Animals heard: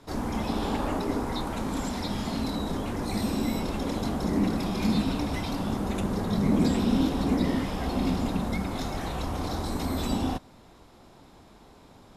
Common Grackle, Red-winged Blackbird